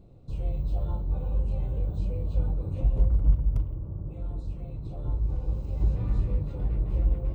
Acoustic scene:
car